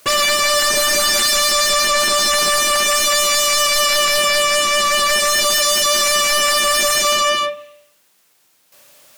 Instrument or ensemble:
cello